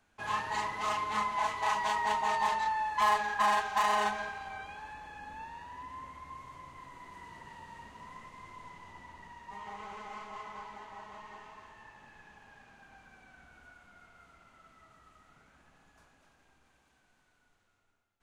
Firetruck w horns 0415
FDNY firetruck with blaring horns
horns, firetruck, siren